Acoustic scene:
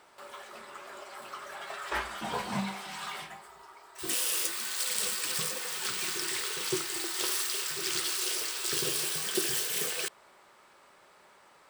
restroom